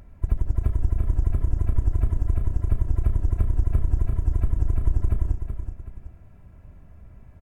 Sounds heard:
aircraft, vehicle